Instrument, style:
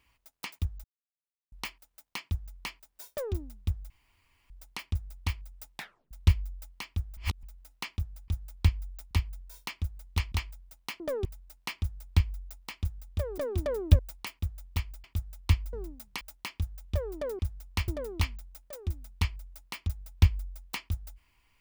drum kit, latin